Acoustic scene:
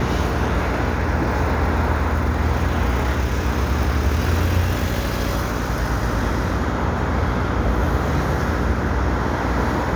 street